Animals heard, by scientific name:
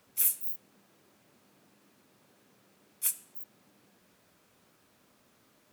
Isophya modestior